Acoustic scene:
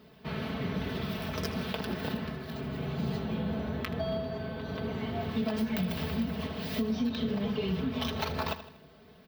bus